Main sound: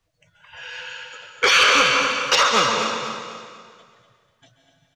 cough